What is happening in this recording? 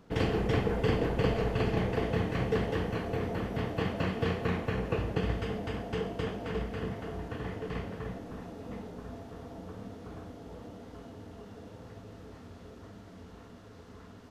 field-recording old washing machine